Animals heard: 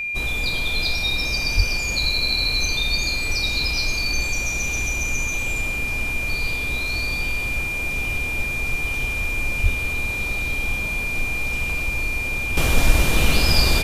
Eastern Wood pewee, Winter Wren